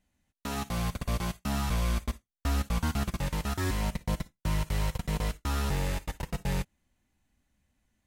Well... No better name is given for now.
It's a custom made bass lead, nothing biggie :)
bass, bassy, big, dupstep, EQ, house, lead, massive, sequence, tracker, trance